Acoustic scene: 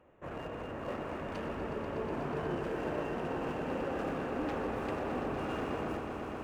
crowded indoor